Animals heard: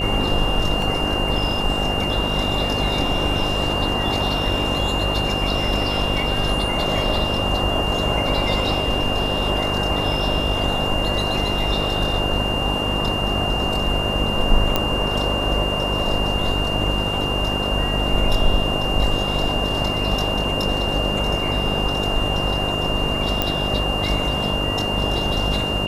Brown-headed Cowbird, Red-winged Blackbird